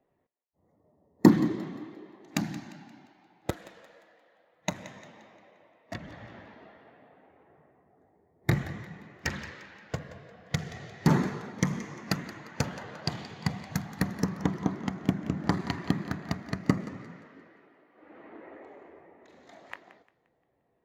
steps in corridor
I recorded this in a racket ball room/court for the cool echoing effects. You can use this for any creative thing!!
dreamlike, echo, unearthly